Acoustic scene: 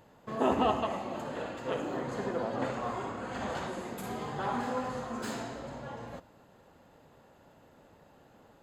cafe